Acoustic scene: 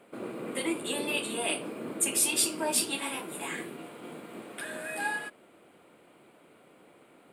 subway